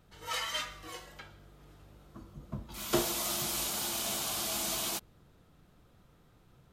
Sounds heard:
cutlery dishes, running water